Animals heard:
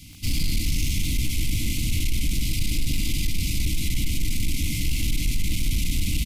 Black-throated Blue Warbler, Dark-eyed Junco